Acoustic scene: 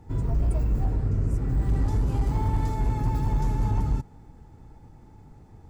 car